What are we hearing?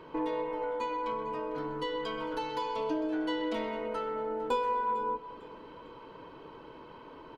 A little creepy ambiance bed I made for a DnD game, this is a moon guitar gently plucking around a d minor scale, with a few harmonic exceptions here and there!
background, minor, ambience, creepy